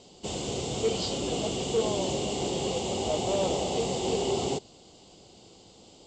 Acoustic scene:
subway